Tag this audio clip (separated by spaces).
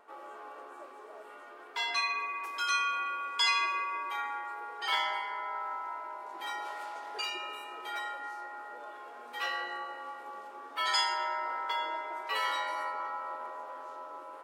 astronomical clock bells noon chime